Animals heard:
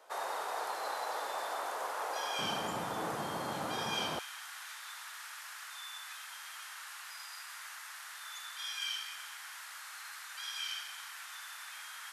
Black-capped Chickadee, Blue Jay, unidentified bird